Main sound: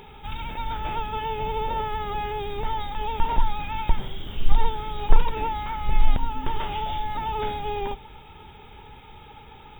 mosquito